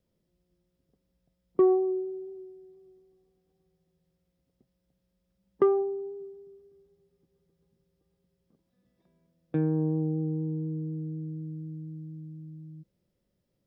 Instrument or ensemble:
electric guitar